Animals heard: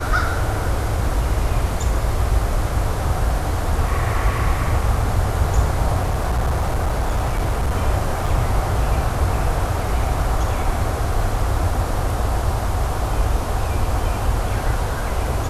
American Crow, unidentified bird